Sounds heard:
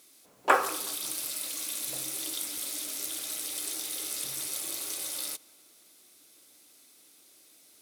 water tap and faucet, liquid, domestic sounds and home sounds